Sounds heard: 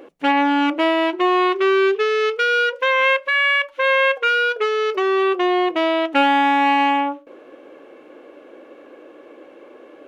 wind instrument and woodwind instrument, musical instrument, music